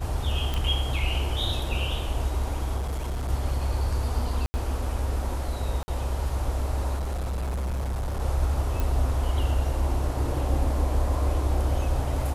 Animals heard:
Scarlet Tanager